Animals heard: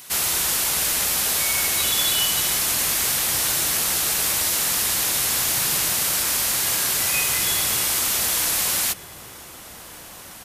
Hermit Thrush